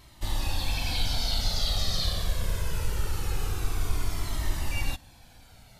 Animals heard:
Ovenbird, Wood Thrush